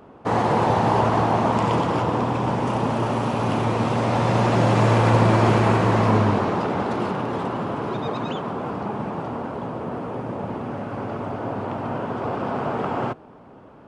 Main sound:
shout